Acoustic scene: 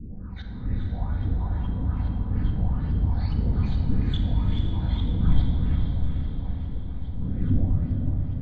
park